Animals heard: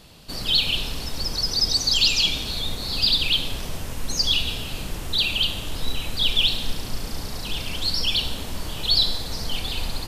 Chimney Swift, Chipping Sparrow, Pine Warbler, Red-eyed Vireo